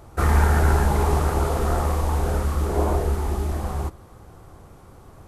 A single prop passenger plane takes off from the private jet center attached to an international airport.
aircraft, airplane, passenger-plane, plane, propeller, single-prop, take-off